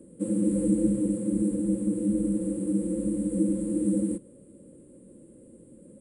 Winter Wind Mash-Up slow
gust, nature, weather, windy